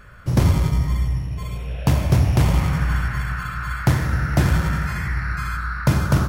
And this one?
Horror Film Score I
This is a brief sample of some horror movie style music I have been working on. I am interested in contributing things I have created to films and video games.
film, terrifying, horror, haunted, drama, fear, scary, music, terror, suspense, bakground, creepy, spooky, sinister, dark, thrill, movie, cinematic, score